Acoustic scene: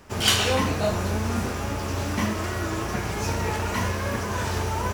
cafe